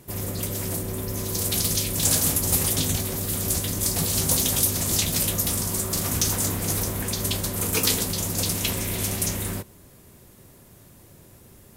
Someone taking a shower!
Tascam DR-05
Running, Bathroom, Washroom, Bathing, Bath, Water, Shower, Showering, Toilet